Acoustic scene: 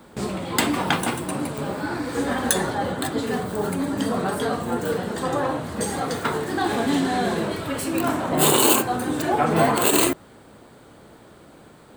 restaurant